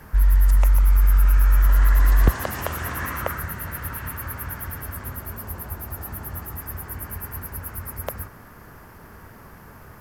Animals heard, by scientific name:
Neoconocephalus ensiger